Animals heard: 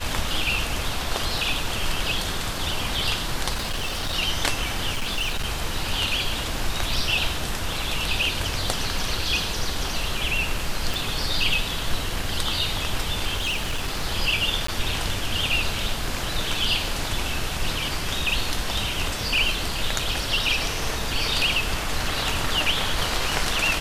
Black-throated Blue Warbler, Ovenbird, Red-eyed Vireo